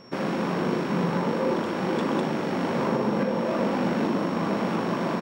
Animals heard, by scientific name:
Chorthippus biguttulus